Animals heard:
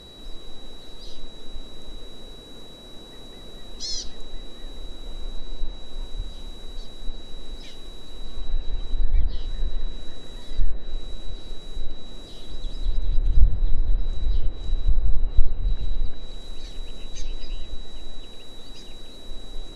Chinese Hwamei, Eurasian Skylark, Hawaii Amakihi